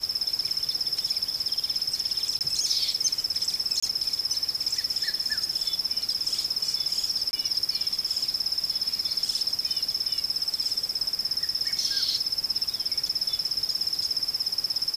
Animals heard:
Fork-tailed Drongo, Red-chested Cuckoo